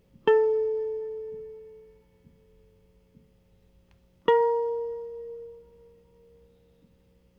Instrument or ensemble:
electric guitar